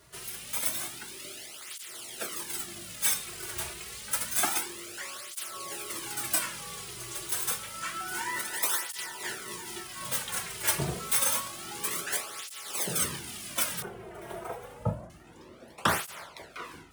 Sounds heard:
cutlery dishes, phone ringing, running water, wardrobe drawer open close